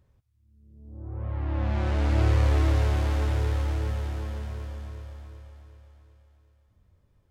C#Aflat-Pulse1
Pulse made on Roland Juno-60 Synthesizer